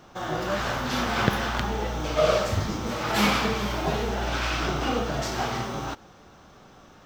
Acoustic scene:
crowded indoor